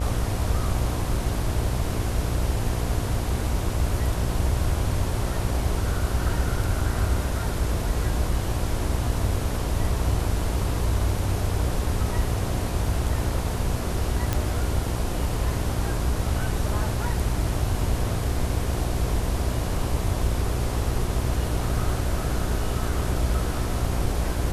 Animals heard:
American Crow, Canada Goose